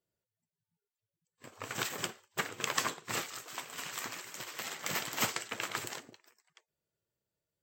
Leafing through papers and magazines quickly as if searching form something. Multiple options of varying lengths.
Magazine, foley